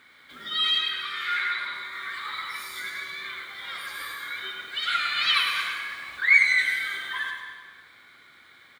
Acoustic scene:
residential area